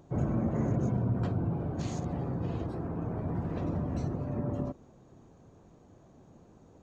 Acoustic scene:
bus